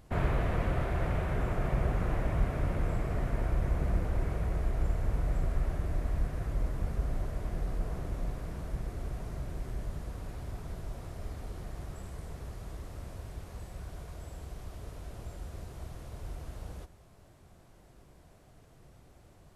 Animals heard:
Black-capped Chickadee